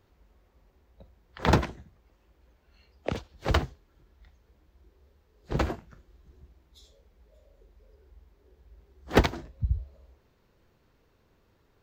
Fabric flaps
Shaking the dust out of a tshirt multiple times. Could also be used for a video game character landing on the ground, or for wings or flying as a flapping sound effect. Recorded on iPhone.
π —Ÿπ —œπ —–π —˜π —‘π —¦π —˜:
π —•π —˜π —™π —’π —₯π —˜ 𝗬𝗒𝗨 π —šπ —’:
β¬‡οΈŽ Take a quick break! Try my free game! β¬‡οΈŽ
Β Animated gif of my game
remove, cloth, fabric, rustle, shirt, shake, clothes, land, swoosh, wing, laundry, fold, speed, velocity, impact, flap, clothing, high, fast, whoosh, dust